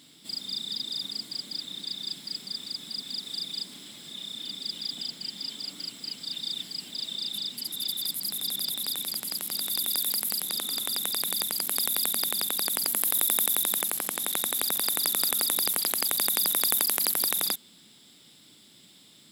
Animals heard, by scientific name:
Ducetia japonica